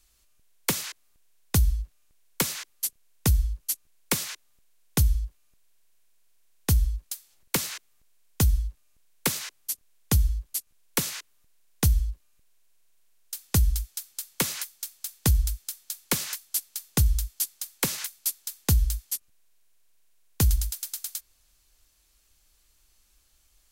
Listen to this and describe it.
140 BPM Basic Dubstep Drum Beat
This is a basic dubstep beat. It was done in Reason 7. It is useful in that it shows you a good way to construct a beat. It consists of four 4-bar measures, each progressing from the previous. In this way, you can see how to write a good beat, by starting off simple and building from there. Traditional dubstep drums are very spare and sporadic with the use of symbols. I never liked drum beats until I heard dubstep !
Dubstep-Drums, 140, Drum-Groove, Drum-Beat, Drums